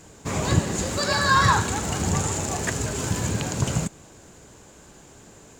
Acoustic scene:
park